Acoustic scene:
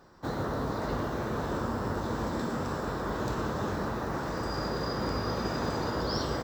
park